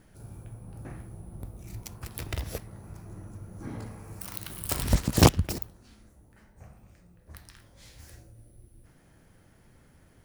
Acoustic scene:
elevator